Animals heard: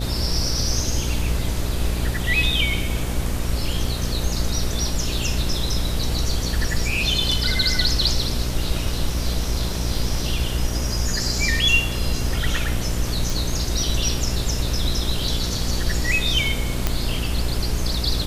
Black-and-white Warbler, Black-throated Blue Warbler, Chestnut-sided Warbler, Indigo Bunting, Ovenbird, Red-eyed Vireo, Wood Thrush